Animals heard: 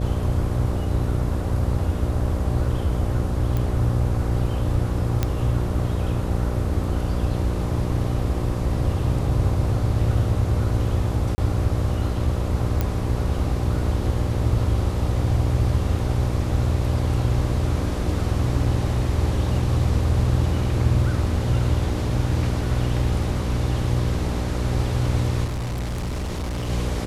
Red-eyed Vireo